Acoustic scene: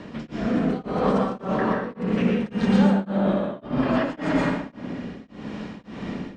crowded indoor